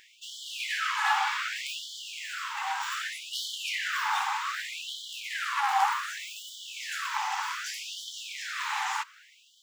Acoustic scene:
crowded indoor